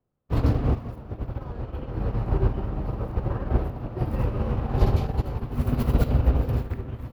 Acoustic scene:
bus